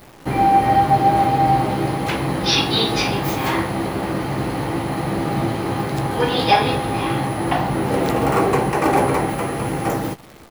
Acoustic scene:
elevator